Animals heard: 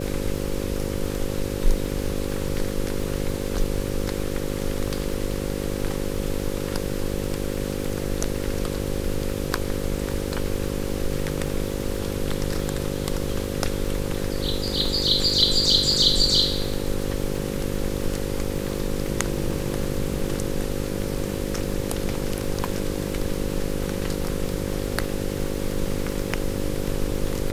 Ovenbird